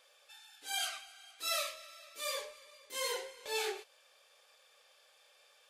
DISCO STRINGS
Some disco hit strings in 6 different keys